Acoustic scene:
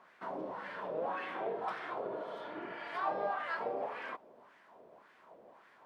cafe